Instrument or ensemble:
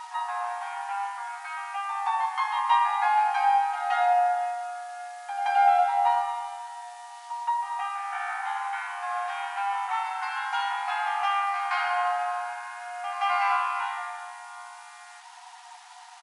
solo piano